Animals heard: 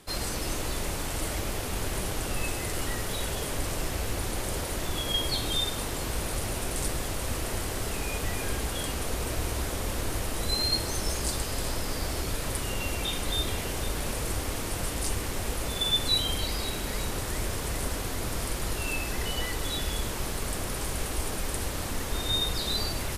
Hermit Thrush, Orange-crowned Warbler